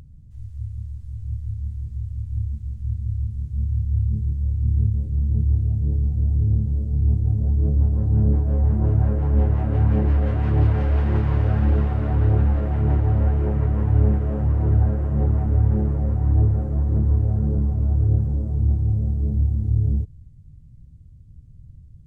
sci-fi drone ambience
Drone ambience music created for various purposes created by using a synthesizer and recorded with Magix studio.